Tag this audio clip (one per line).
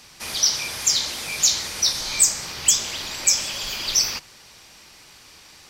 atlantica
bird
birds
brasil
brazil
cicada
forest
jungle
mata
passaros
river
woods